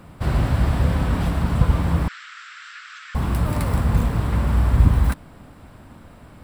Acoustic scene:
residential area